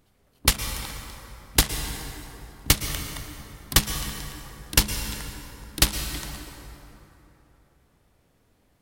Mysounds LG-FR Ewan- measuring instrument and plastic bag
CityRings, France, Rennes